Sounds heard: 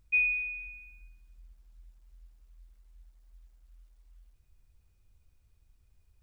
piano, keyboard (musical), musical instrument, music